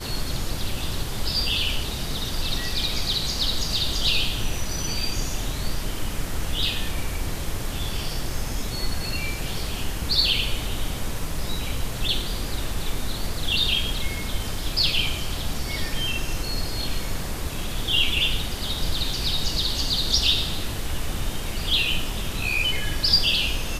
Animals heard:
Black-throated Green Warbler, Eastern Wood pewee, Ovenbird, Red-eyed Vireo, Wood Thrush